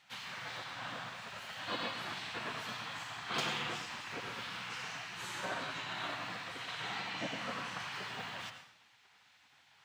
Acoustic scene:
subway station